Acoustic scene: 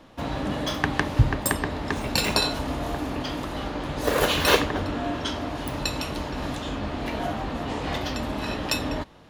restaurant